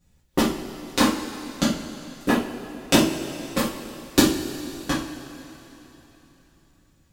07-Pasos ascensor mujer
caminando en alfombra
caminata, pasos